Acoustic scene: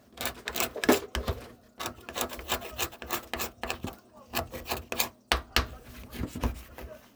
kitchen